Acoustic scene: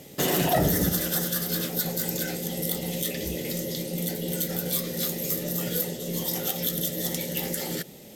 restroom